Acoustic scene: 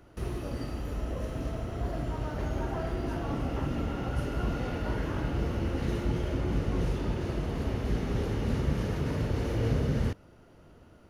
subway station